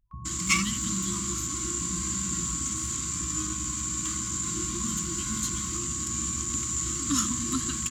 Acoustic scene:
cafe